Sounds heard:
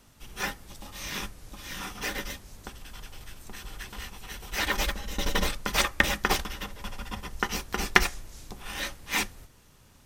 writing, domestic sounds and home sounds